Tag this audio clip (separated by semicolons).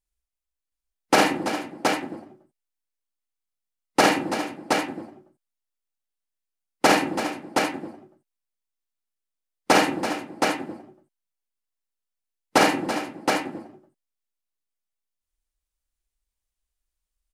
Table; Sydney; Slam; Ringtone; City; 21; Salute; Australian-Government